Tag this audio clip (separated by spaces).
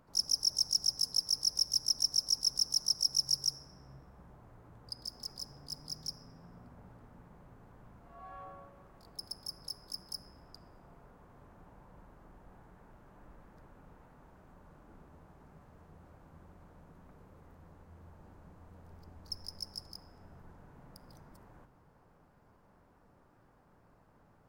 recording atmophere soundscape field ambience ambient general-noise